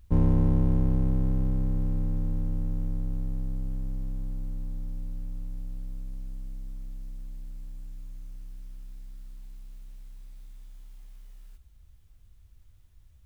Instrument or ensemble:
fm piano